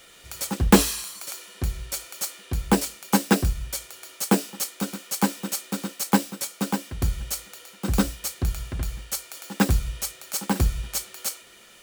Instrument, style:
drum kit, jazz